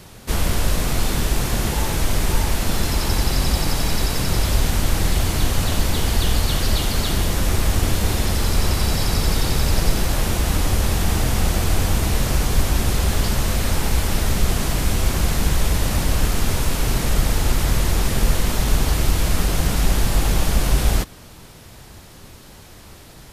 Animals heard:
American Crow, Dark-eyed Junco, Ovenbird